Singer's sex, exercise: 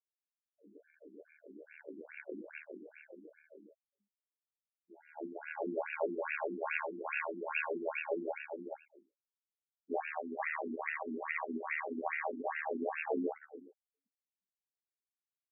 male, long tones